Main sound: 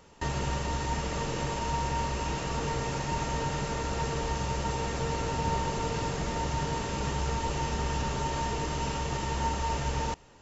fan